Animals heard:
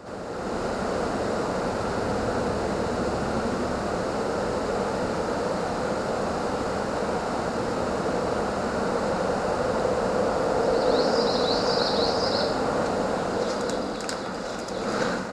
Common Yellowthroat, Ovenbird